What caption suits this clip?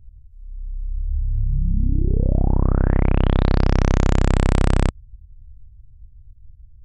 Smooth synth cutfreq fade in/out